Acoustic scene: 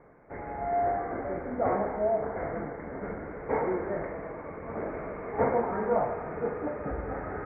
subway station